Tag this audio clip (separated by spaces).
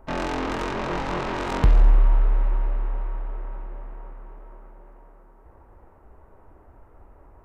Creepy Suspense Horns Cinematic Bass Trombone Horror FX